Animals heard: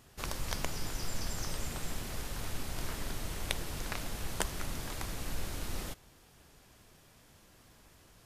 Blackburnian Warbler